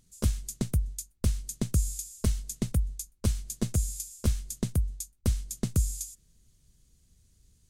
vdj italo beat
Italo Beat mixed by Troy on Virtual DJ
beat, drum